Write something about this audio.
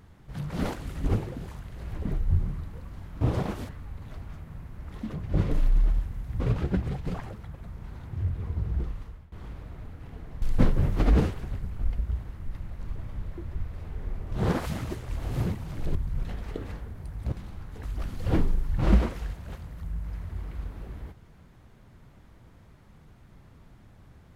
Field recording made in the Hudson River Park in NYC, with a Zoom H1. River is sloshing underneath the pier, creating a suction effect. Low drone of traffic and boats in the background.
waves, pier, water, sloshing